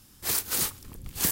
Sound of a foot sliding on seaweed
foot, seaweed, slide